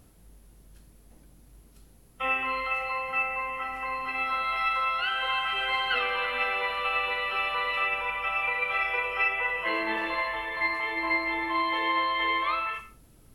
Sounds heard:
phone ringing